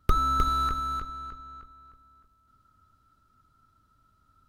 Q harsh bleep plus click delay at 100 bpm variation 2 - E4
This is a harsh bleep/synth sound with an added click with a delay on it at 100 bpm. The sound is on the key in the name of the file. It is part of the "Q multi 001: harsh bleep plus click delay at 100 bpm" sample pack which contains in total for variations with each 16 keys sampled of this sound. The variations were created using various filter en envelope settings on my Waldorf Q Rack. If you can crossfade samples in you favourite sampler, then these variations can be used for several velocity layers. Only normalization was applied after recording.